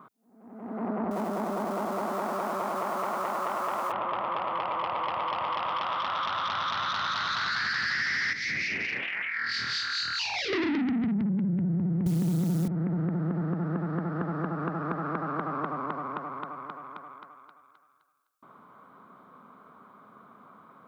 Recorded my guitar amp. Used a analogue delay pedal to create the sound.